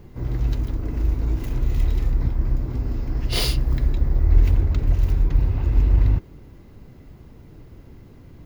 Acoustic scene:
car